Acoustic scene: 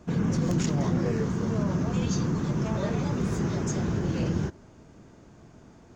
subway